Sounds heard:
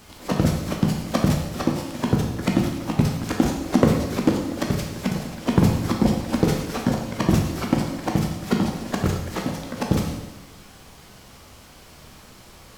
run